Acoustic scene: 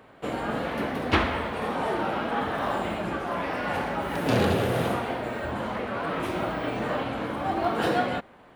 crowded indoor